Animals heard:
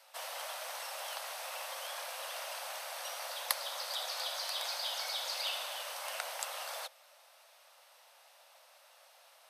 Ovenbird, Rose-breasted Grosbeak